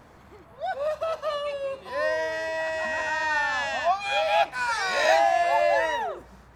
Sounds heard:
cheering, human group actions